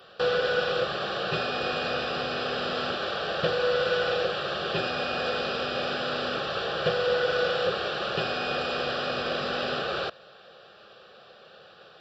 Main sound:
slide rail